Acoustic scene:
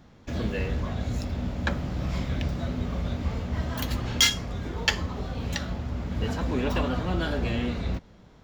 restaurant